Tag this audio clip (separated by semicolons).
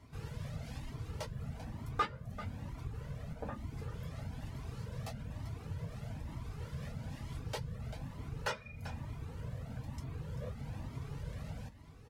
placing; pan; cooking; pot; chef; stove; kitchen; fire; cook